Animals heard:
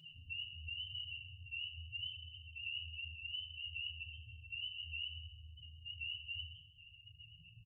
Northern Cardinal